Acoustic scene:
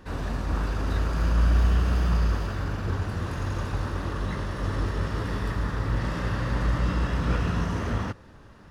street